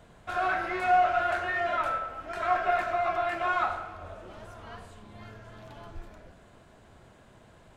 Athens demo 2008
This is a demonstration I recorded in Athens, Greece in 2008.
People passing by and shouting against the police.
Made with and H4 recorder.
athens, 2008